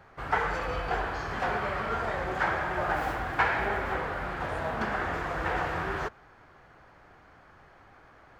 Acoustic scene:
subway station